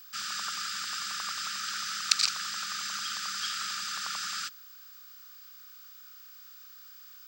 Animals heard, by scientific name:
Poecilimon tessellatus